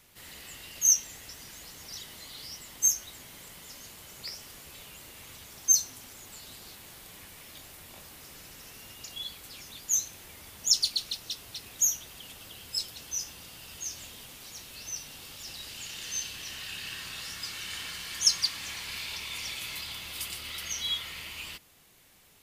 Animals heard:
Baglafecht Weaver, Speckled Mousebird